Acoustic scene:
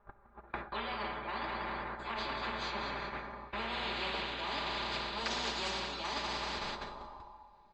elevator